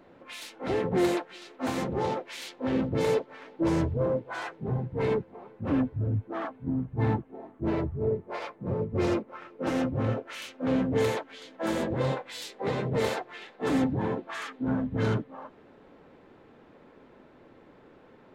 Raven 2b loop
Proof of concept that a musical loop with lots of instruments can still be processed into something very different and usable in a different musical context.
Used luckylittleraven's loop:
Volcano dual filter with various LFOs controlling the frequency of the two filters in series mode.
Since some of the controlling LFOs were very slow I played the original loop twice. I think in this one it cycles through the whole LFO sequence on the filter cutoff frequencies.
Ping-pong delay added for spaciousness...
The cadence of the filter movement gives this loop a slower pace than the original, while the range of the frequency sweep still manages to keep some drama/excitment.
120-bpm, C-major, filter, loop, music, musical, sequenced-filter